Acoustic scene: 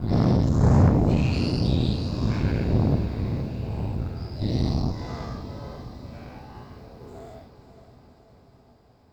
park